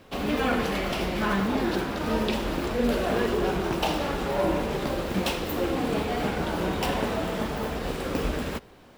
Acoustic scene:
subway station